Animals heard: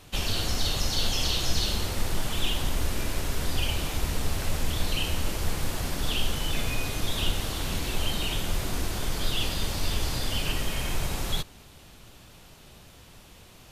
Ovenbird, Red-eyed Vireo, Wood Thrush